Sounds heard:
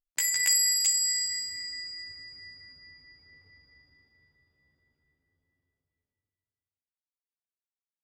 door, bell, domestic sounds and home sounds